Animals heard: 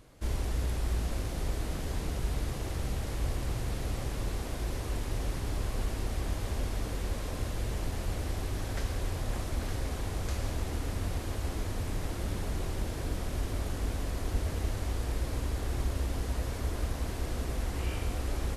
Great Crested Flycatcher